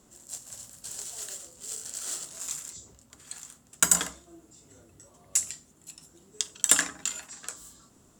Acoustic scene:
kitchen